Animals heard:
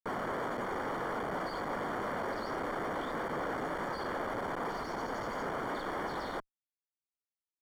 Dusky Flycatcher, Fox Sparrow, Mountain Chickadee, Western Tanager